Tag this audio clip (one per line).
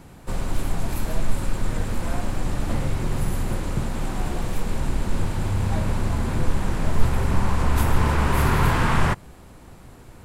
gas
time
gas-station
traffic
station
summer
los-angeles
night